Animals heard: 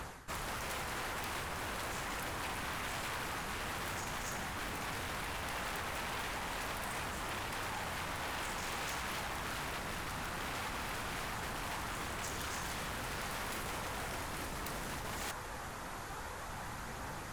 Black-capped Chickadee